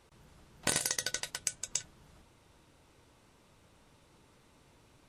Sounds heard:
fart